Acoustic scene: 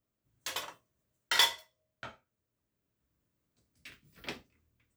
kitchen